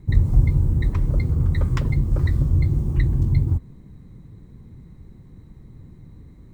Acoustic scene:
car